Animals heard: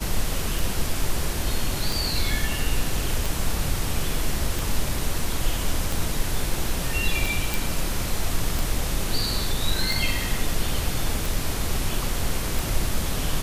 Eastern Wood pewee, Wood Thrush